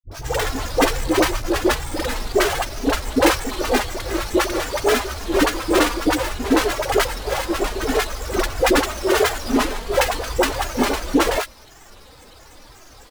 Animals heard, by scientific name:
Boana faber